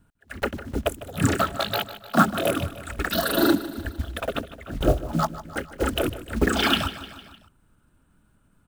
Just some dubstep growls I made in FL.
bass, monster, dubstep, growl, wobble, vocoder, low